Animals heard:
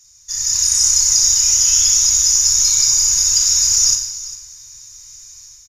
Buff-throated Saltator, Goeldi's Antbird, Rufous-fronted Antthrush, Spot-winged Antshrike